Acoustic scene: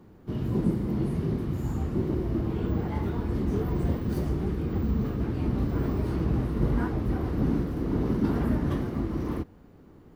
subway